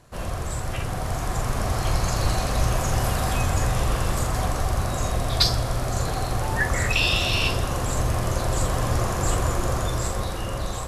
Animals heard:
Red-winged Blackbird, Song Sparrow, Yellow Warbler, unidentified bird